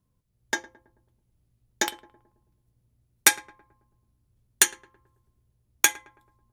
pop can hits
Small metallic impacts from hitting an empty aluminium can.
can, metal, impact